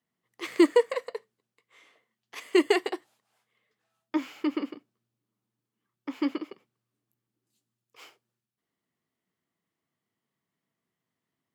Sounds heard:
giggle, laughter, human voice